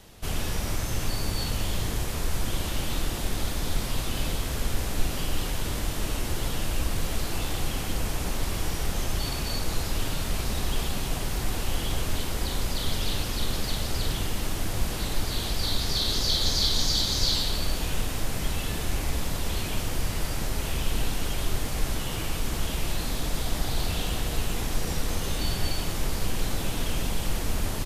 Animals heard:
Black-throated Green Warbler, Ovenbird, Red-eyed Vireo